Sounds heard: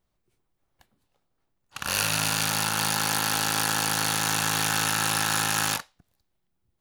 tools